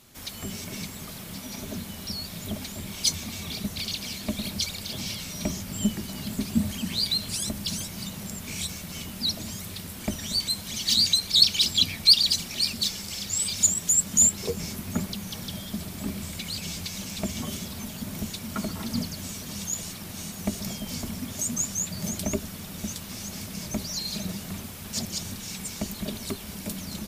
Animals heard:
Red-cheeked Cordonbleu, Superb Starling, Tawny-flanked Prinia